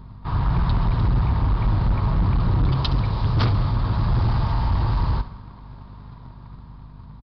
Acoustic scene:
car